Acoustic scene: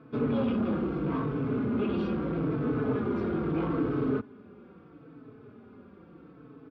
subway